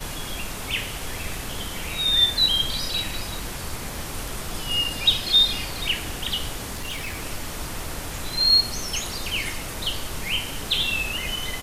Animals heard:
Black-headed Grosbeak, Hermit Thrush, Orange-crowned Warbler